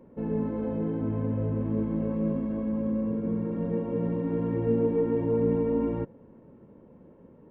space music end of time cilp by kris klavenes 22.04.17
hope u like it did it on keyboard on ableton live :D
spooky, thrill, haunted, terror, black-hole, film, lost-in-space, game, end-of-time, sad-music, terrifying, creepy, space, dramatic